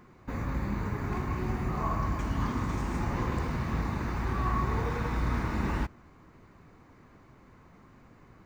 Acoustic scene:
street